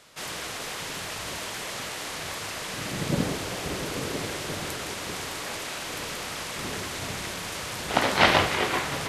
Heavy rain and thunder, recorded at the veranda of my house in a suburb of Cologne, Germany,June 1997, late afternoon. Stereo, Dat-recorder.